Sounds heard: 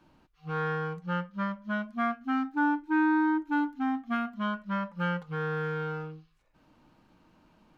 wind instrument and woodwind instrument, musical instrument, music